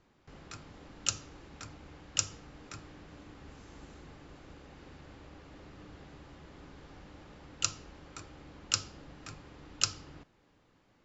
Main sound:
valve